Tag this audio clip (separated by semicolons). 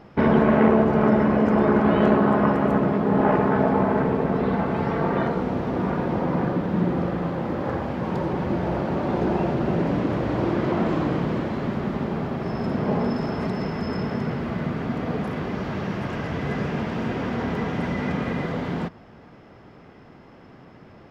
London; Park; Field-Recording